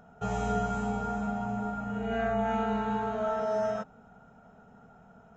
Content warning
This is extracted and processed audio from webcams. What you are hearing is background noise that I've amplified, and sometimes dialogue that is processed beyond recognition.